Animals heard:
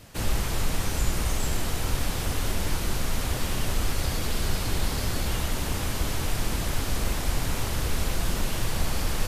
Blackburnian Warbler